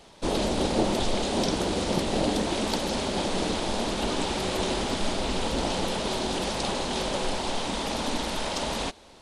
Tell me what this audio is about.
AMBIENT - Rain - Soft Thunder (LOOP)
long loop of muffled Rainfall next to a house, deep rumbling and crackling thunder rolls across the sky.
Rain can be heard splattering on ashphalt and on tree leaves, as well as dripping from a drainpipe.
Somewhat muffled.
crackle, deep, drainpipe, field-recording, muffled, nature, outdoors, rain, rainfall, rumble, shower, sprinkle, weather